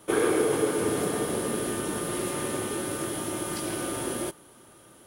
Sounds arriving subway. Recorded in St. Petersburg, September 1, 2013
ambience, arrival, metro, train, transportation